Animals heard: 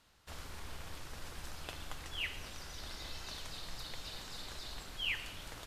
Ovenbird, Red-eyed Vireo, Veery, Wood Thrush